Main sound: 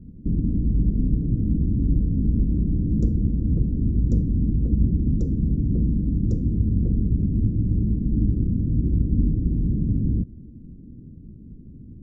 valve